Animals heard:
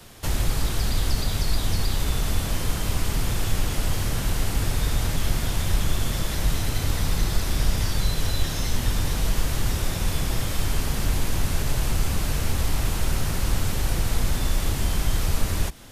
Black-capped Chickadee, Black-throated Green Warbler, Hairy Woodpecker, Ovenbird